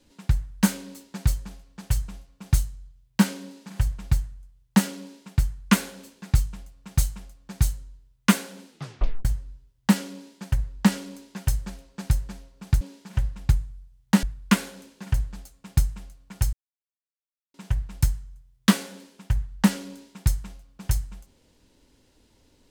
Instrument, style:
drum kit, hiphop